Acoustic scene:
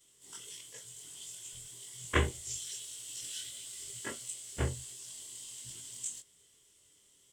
kitchen